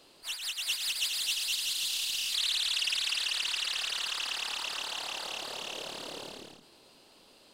Sounds like a Chidori from the anime naruto, but then the retro version of it.
Thank you for the effort.